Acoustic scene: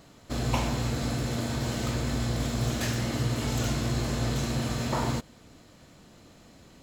cafe